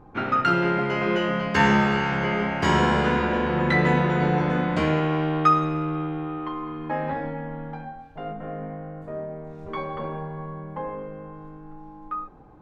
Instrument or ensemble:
solo piano